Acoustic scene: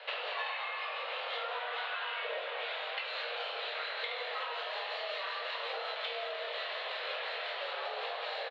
restaurant